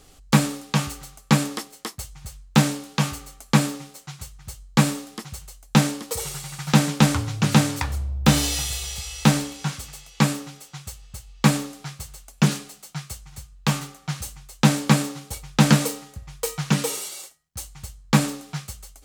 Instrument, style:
drum kit, latin